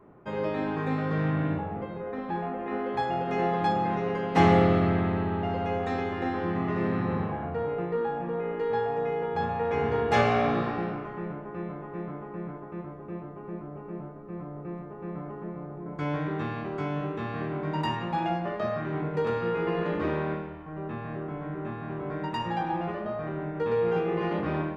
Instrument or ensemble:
solo piano